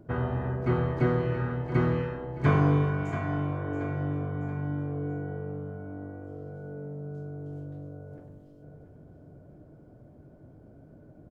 piano charge 6
Playing hard on the lower registers of an upright piano. Mics were about two feet away. Variations.
play-hard, piano, low-register, doom